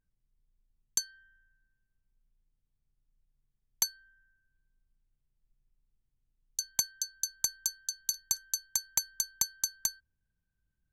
COKE GLASS STRIKES 2
-Coca-Cola brand glass clanks
striking, coca, strike, cup, drink, glass, strikes